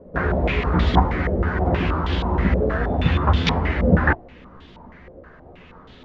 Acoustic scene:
subway station